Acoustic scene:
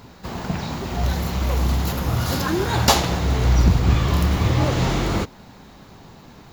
residential area